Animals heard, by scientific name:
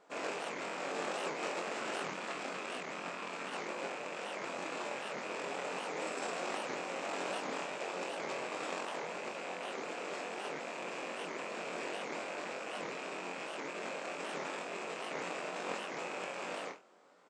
Pholidoptera griseoaptera